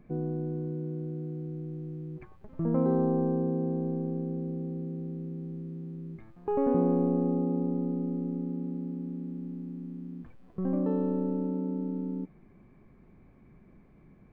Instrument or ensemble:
electric guitar